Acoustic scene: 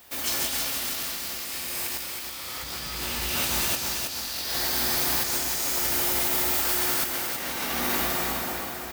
restroom